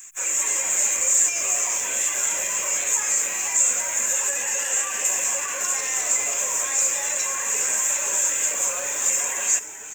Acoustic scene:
crowded indoor